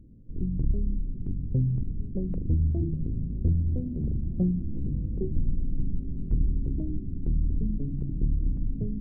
If you create a video game, where many bad robots,that's sample FOR YOU!
Simply, atmospheric drone-style, sound. Created in NI Reactor and Sony SoundForge.
Enjoy!